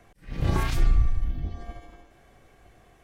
Magic Strike
Magic metal effect, synthesized in Reaper
wizard, effect, spell, game, magic